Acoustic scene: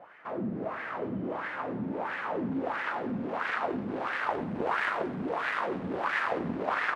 subway station